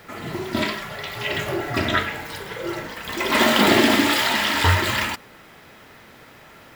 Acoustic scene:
restroom